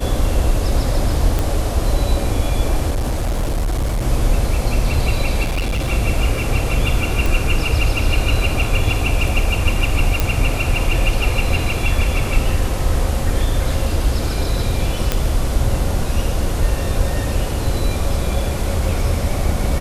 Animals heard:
Northern Flicker